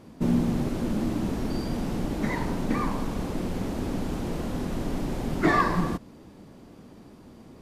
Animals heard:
Black-throated Green Warbler